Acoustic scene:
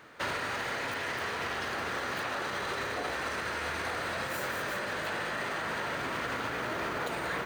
residential area